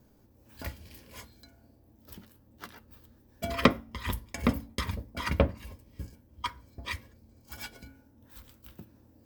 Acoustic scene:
kitchen